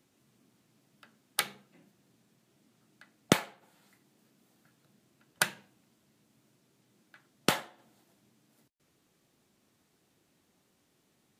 Lightswitch On Off
Turning a light switch on and off.
flip, light, switch, switched, switches, switching, turned, turns